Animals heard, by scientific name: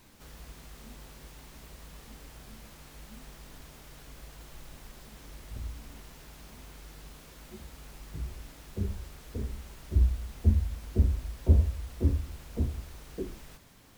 Pholidoptera femorata